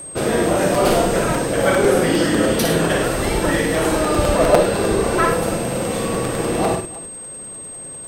2012 instabul street zoom h1
city, field-recording, instanbul, people, street, turkey